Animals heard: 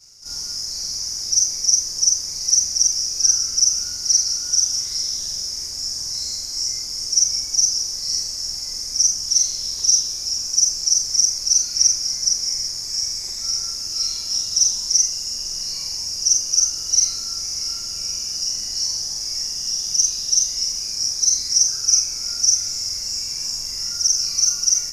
Dusky-capped Greenlet, Gray Antbird, Hauxwell's Thrush, Purple-throated Fruitcrow, Screaming Piha, White-crested Spadebill, White-throated Toucan